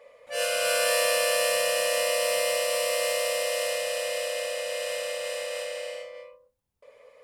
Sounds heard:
harmonica, musical instrument, music